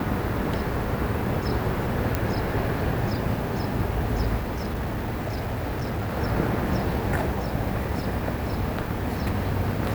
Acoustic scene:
residential area